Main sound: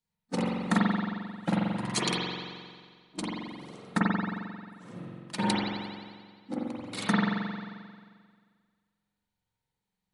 car